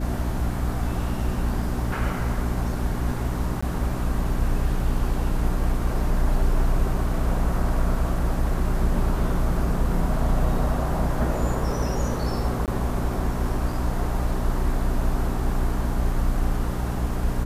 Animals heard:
Black-throated Green Warbler, Brown Creeper, Red-winged Blackbird